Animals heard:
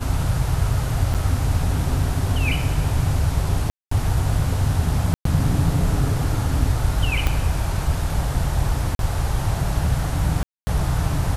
Baltimore Oriole